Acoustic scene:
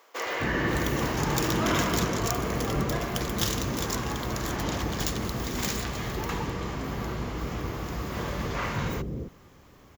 subway station